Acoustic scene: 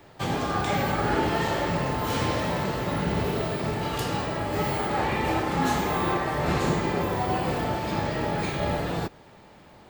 cafe